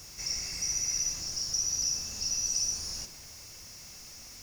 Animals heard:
Plumbeous Antbird